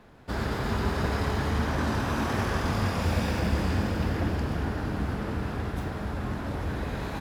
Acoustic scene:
street